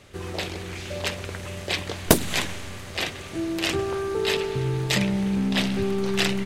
Soldiers Flashback
Solderers flashback is a short piece that was created for a trailer, best to do some voiceover.
combat, flashback, war